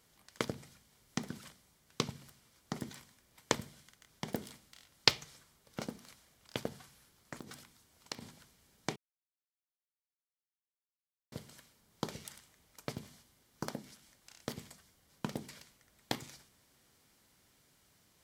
ceramic 17a boots walk
Walking on ceramic tiles: boots. Recorded with a ZOOM H2 in a bathroom of a house, normalized with Audacity.
footstep, footsteps, steps